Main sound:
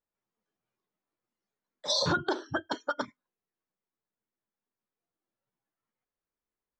cough